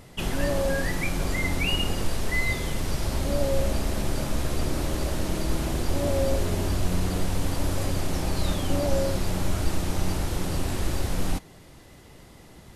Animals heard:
Yellow-backed Oriole, unidentified bird